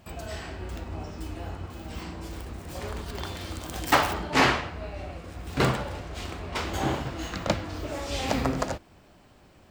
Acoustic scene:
restaurant